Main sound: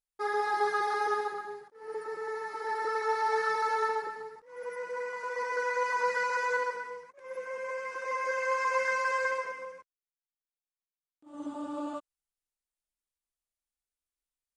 singing